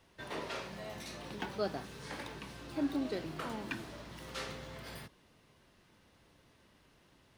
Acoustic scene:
restaurant